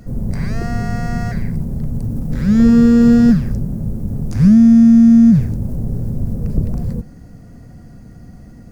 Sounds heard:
telephone, alarm